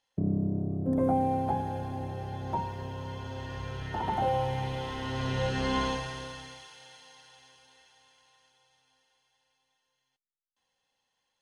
dramatic production logo
a dramatic cue suitable for use as a film company's production logo or a transition in or out of something mysterious.
not too spooky, but not too un-spooky either